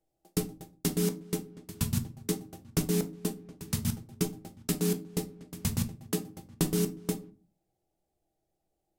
Drums loop Massive 120BPM-04
120bpm, drums, loop